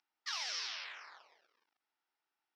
power down
Made with the DirectWave plugin in FL Studio 20, Recorded in FL Studio, Processed in Audacity.